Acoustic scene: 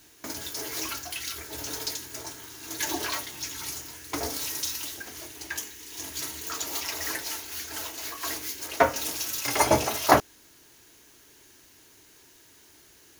kitchen